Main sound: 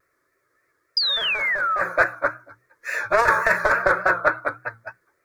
laughter